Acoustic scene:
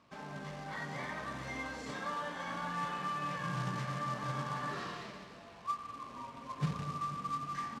cafe